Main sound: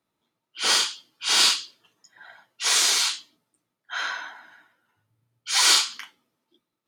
sniff